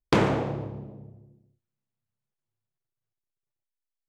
A clean HQ Timpani with nothing special. Not tuned. Have fun!!
No. 22
drums, timp, orchestra, percussion, percs, stereo, pauke, timpani, one-shot, dry, hit, percussive, orchestral, acoustic, drum, HQ